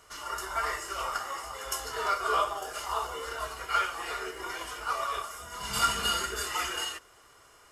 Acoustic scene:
crowded indoor